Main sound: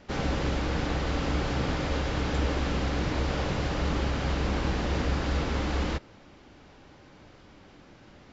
fan